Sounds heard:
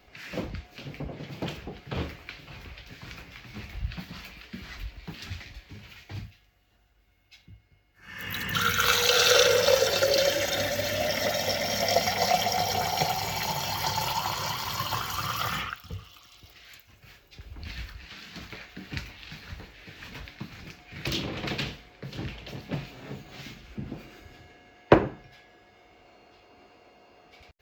footsteps, running water